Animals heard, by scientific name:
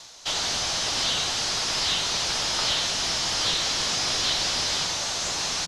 Neotibicen pruinosus